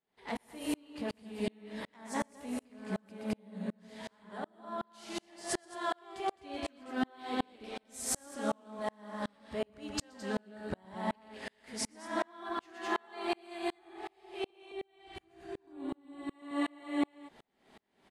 Hi, this is me doing a song of mine, called April Rain, vocals only.... you can do what you want with this vocal, I'd love any feedback on what its been used for.many thanks :-)
damp, female, field, mix, recording, slightly, song, voal, vocals, whole